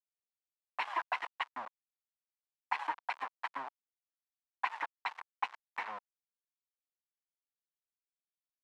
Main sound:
cough